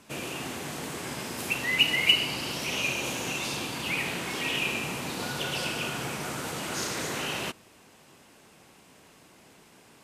birds with wind through trees
heavy stream with birds
wind, breeze, birds, park, forest, nature, trees, field-recording